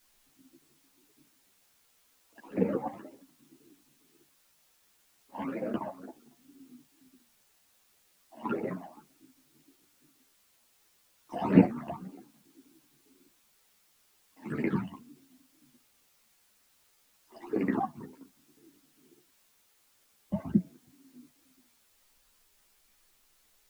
Underwater Movement
These are some hydrophone recordings I made for a game-jam project.
ambience, field-recording, ocean, one-shot, underwater, water